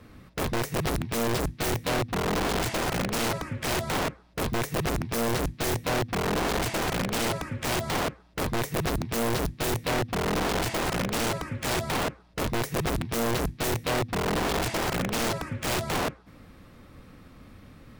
call and response xtra bass
Same as Call and Response only with extra bass, Duh!